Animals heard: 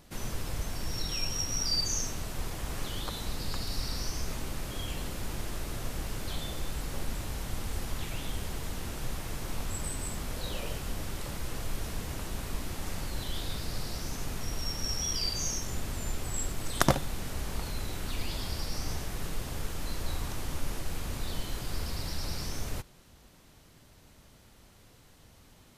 Black-throated Blue Warbler, Black-throated Green Warbler, Blue-headed Vireo, Golden-crowned Kinglet